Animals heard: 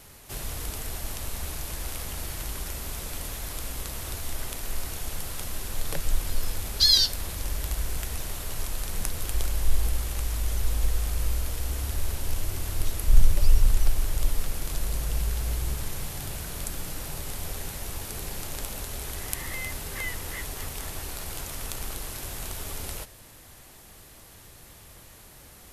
Erckel's Francolin, Hawaii Amakihi